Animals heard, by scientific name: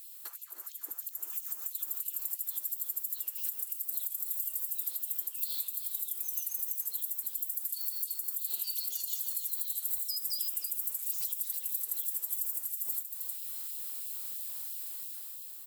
Tettigettalna argentata